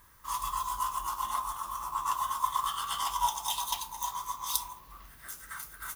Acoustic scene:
restroom